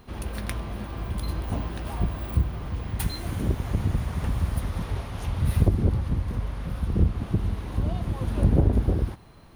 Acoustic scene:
street